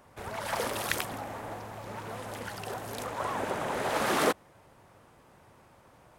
beach long01
Recording taken in November 2011, at a beach in Ilha Grande, Rio de Janeiro, Brazil. Recorded with a Zoom H4n portable recorder, edited in Audacity to cut out undesired pops and clicks.
Mainly at the beginning, people can be heard talking and laughing in the background. Later, I walked away to record only the sea without people chattering. Throughout the recording, there are some splashes that maybe can pass off as someone swimming...